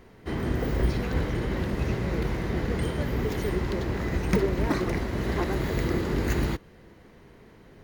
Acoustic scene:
street